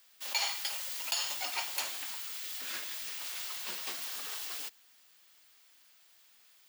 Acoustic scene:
kitchen